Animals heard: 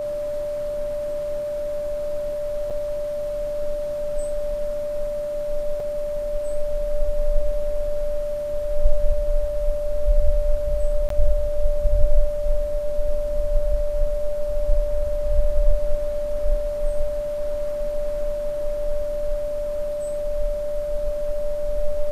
White-throated Sparrow